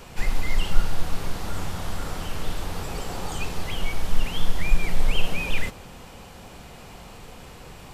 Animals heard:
American Crow, Rose-breasted Grosbeak